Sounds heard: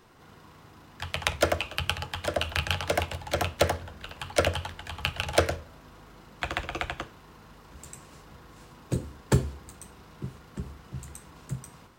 keyboard typing